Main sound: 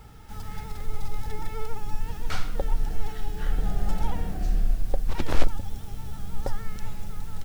mosquito